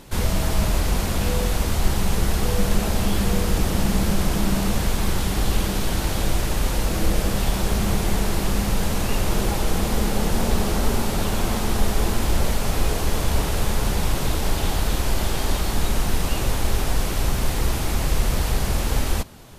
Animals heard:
Blue-headed Vireo, Mourning Dove, Ovenbird